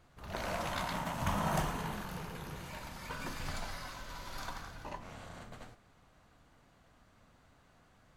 Seamstress' Straight Knife Machine
Recorded at Suzana's lovely studio, her machines and miscellaneous sounds from her workspace.
Knife, Machinewav, Seamstress, Straight